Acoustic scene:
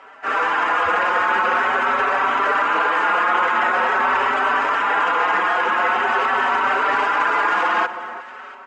elevator